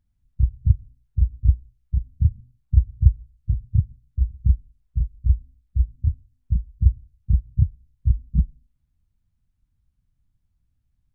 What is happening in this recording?
heart beat
This was produced by tapping on a stethoscope which had an earbud pressed against a Shure SM57 mic. Low pass filter applied, as well as compression and a gate. Chorus added. Used a recording cassette deck as a preamp going into an M-Audio Audiophile USB soundcard.
Note: If you're having problems listening to this clip, the cutoff frequency of your speaker set may be too high(solution: new speakers). The signal strength exists almost entirely in the very low frequencies, so you may need a sub-woofer to hear it. Otherwise, try turning your speaker volume all the way up. Doing so may saturate the signal and at least allow you to hear the harmonics of the signal caused by the distortion. I don't recommend it, but you'll at least maybe be able to hear something.
heartbeat, heart, beat, low-frequency